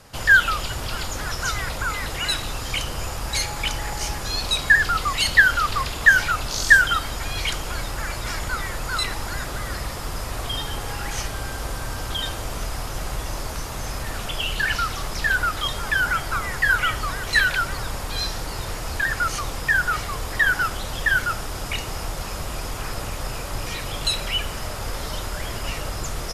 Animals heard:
Red-and-yellow Barbet, Yellow-bellied Greenbul